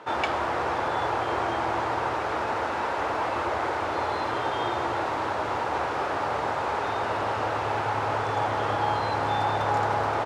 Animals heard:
Black-capped Chickadee